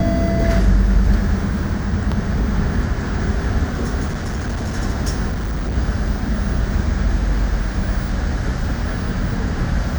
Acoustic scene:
bus